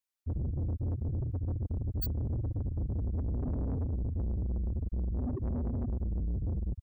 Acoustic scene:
bus